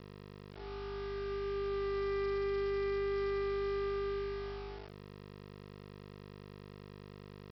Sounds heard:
wind instrument and woodwind instrument, musical instrument, music